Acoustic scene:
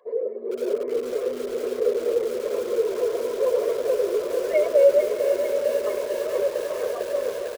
residential area